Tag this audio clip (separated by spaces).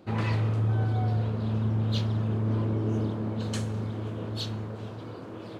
car traffic rooster birds ambience city chicken residential morning